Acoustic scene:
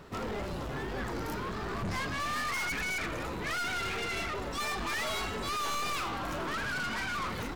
park